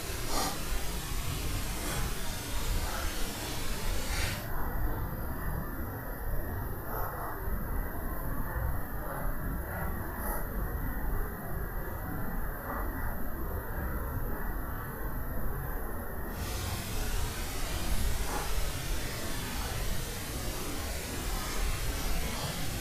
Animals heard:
Black-throated Green Warbler, Blue-headed Vireo, Ovenbird